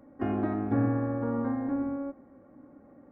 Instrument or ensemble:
solo piano